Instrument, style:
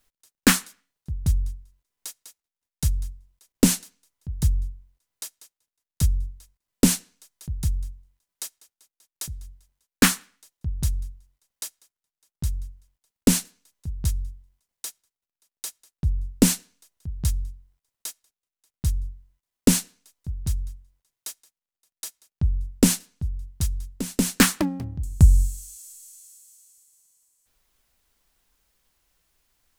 drum kit, rock